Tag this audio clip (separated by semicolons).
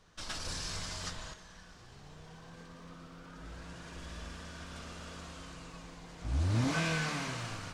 car; drive; engine; motor; starting